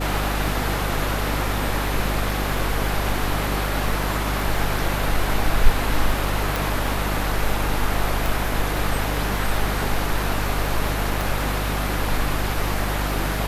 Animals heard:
unidentified bird